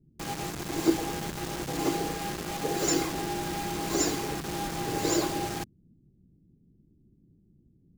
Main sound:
slide rail